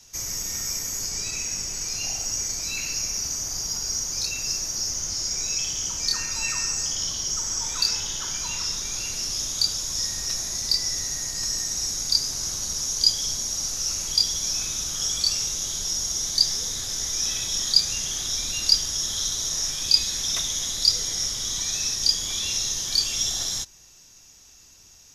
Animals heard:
Amazonian Motmot, Black-faced Antthrush, Hauxwell's Thrush, Rufous-fronted Antthrush, Thrush-like Wren